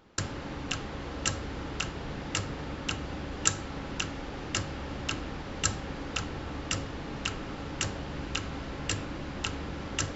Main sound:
valve